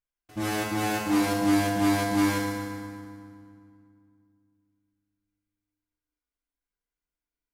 DnB&Dubstep 011
DnB & Dubstep Samples